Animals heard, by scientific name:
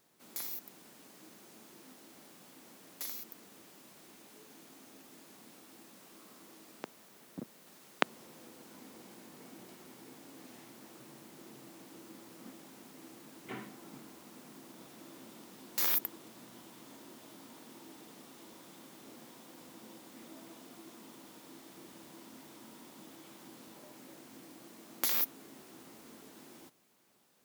Isophya modestior